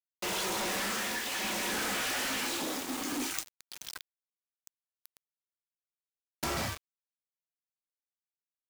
Pouring Water (Long)
Water pouring into a bucket.
Bucket, Water, Drink, Liquid, Pour, Splash, Pouring